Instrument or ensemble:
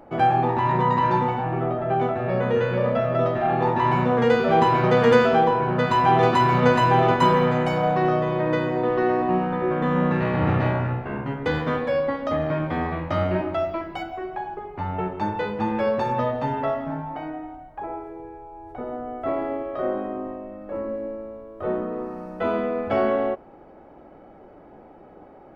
solo piano